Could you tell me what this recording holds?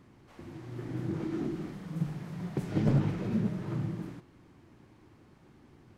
Recording of chair being scraped across hard wood floor. Recorded on Zoom H2.